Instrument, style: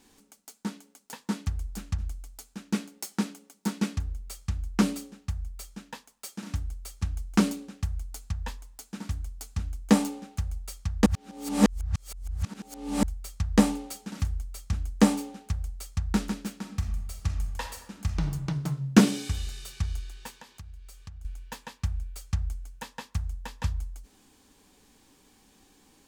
drum kit, afrobeat